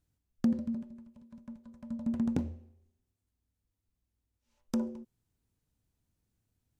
Conga rolls. Recorded many in succession, easily edited. Recorded in small room, Rode NT1A and AKG C1000S used. Sorry if the rolls aren't very good, I'm not much of a percussionist! Enjoy.